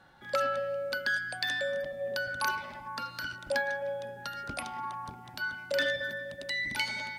old timey music box